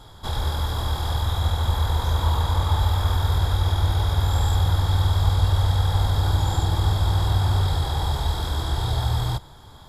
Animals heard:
Cedar Waxwing